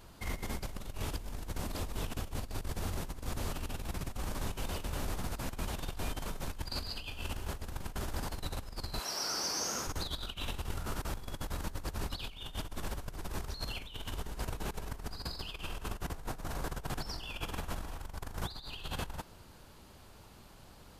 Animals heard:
Black-throated Blue Warbler, Hermit Thrush, Pileated Woodpecker, Red-eyed Vireo